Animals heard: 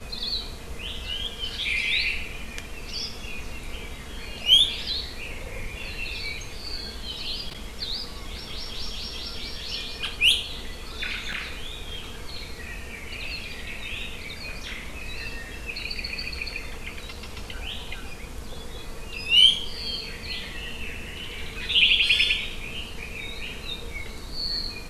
Apapane, Hawaii Akepa, Hawaii Amakihi, Omao, Red-billed Leiothrix